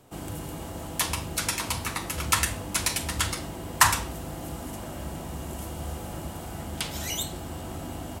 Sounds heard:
keyboard typing, microwave, window open close